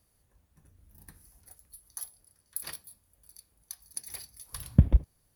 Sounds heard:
door open close, keychain